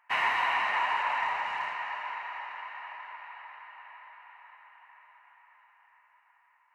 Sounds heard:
breathing, respiratory sounds